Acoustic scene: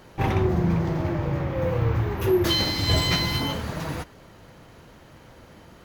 bus